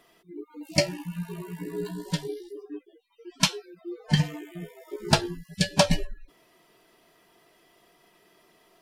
here's some popcorn popping in a microwave. for reasons I cannot control, there is background noise.